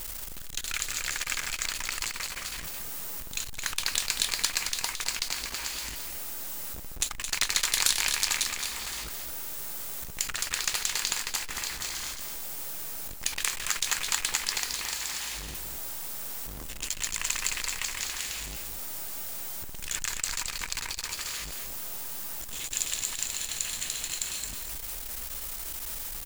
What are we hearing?
Spray Paint Shake
Multiple shaking spray paint can with rattle
spray-can, paint, can, spray, shake, shaking, aerosol, SprayPaint, rattle, spraycan